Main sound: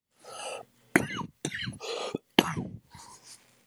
cough